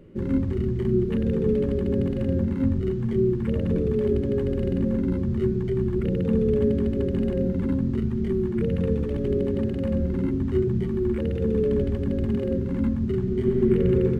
Granular Synthesis Crazy Sound
Ambience Field Recordings, Used granular sythesis and
crazy, excerpt, Granular, madness, sound, Synthesis